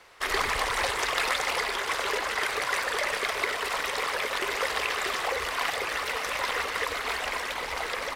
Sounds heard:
stream, water